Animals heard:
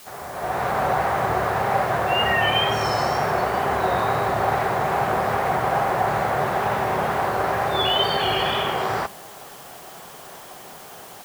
Red-winged Blackbird, Wood Thrush